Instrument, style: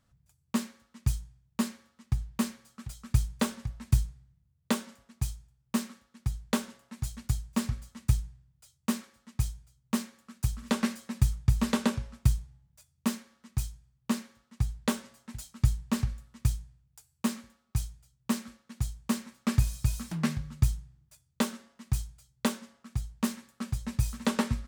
drum kit, funk